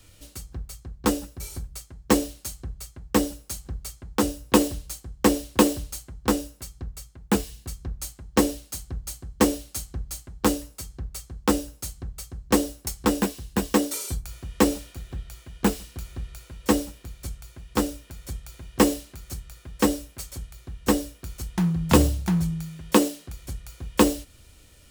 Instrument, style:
drum kit, rock